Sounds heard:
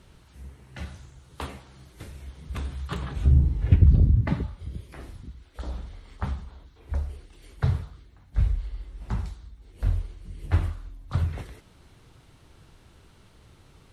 door open close, footsteps, window open close